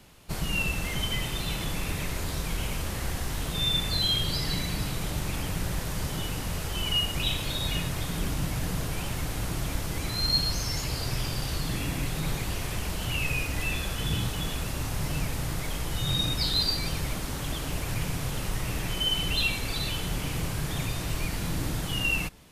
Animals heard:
Common Raven, Hermit Thrush, Orange-crowned Warbler